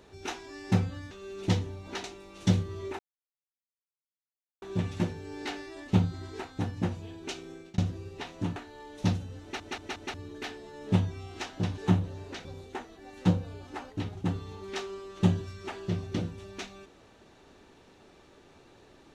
BR 038 VN ethnic
North Vietnamese ethnic music.
Villagers perform north Vietnamese ethnic music, songs and dances.
Recorded in September 2008, with a Boss Micro BR.
ambience, dance, drums, ethnic, Field-recording, gong, instruments, music, North-Vietnam, people, Vietnam, village, voice